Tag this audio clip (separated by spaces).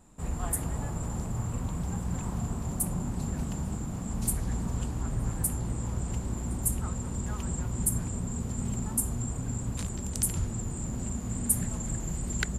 digital electet field-recording microphone people test